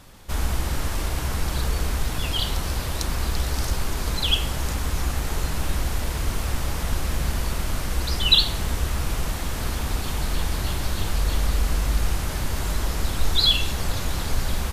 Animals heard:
Common Yellowthroat, Ovenbird, Red-eyed Vireo